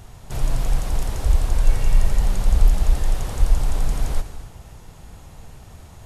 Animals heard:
Wood Thrush